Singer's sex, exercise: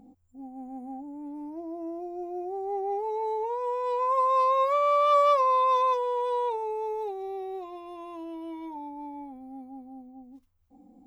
male, scales